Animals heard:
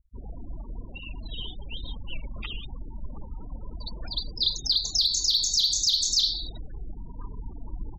Black-throated Blue Warbler, Ovenbird, Prairie Warbler, Scarlet Tanager